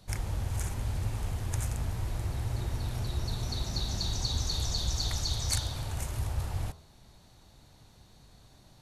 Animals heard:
Ovenbird